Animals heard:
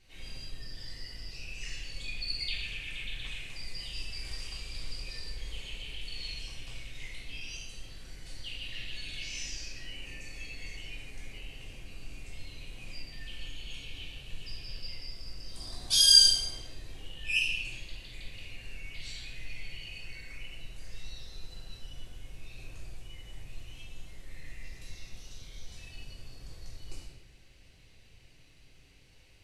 Apapane, Chinese Hwamei, Hawaii Amakihi, Iiwi, Red-billed Leiothrix